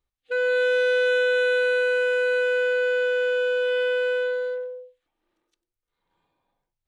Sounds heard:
wind instrument and woodwind instrument, musical instrument, music